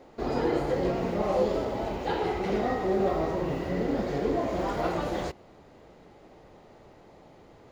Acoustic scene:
crowded indoor